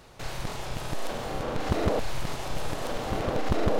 similar name to darkwash01 but totally different sound (though similiar vibe); dark and rhythmic loop; made in Adobe Audition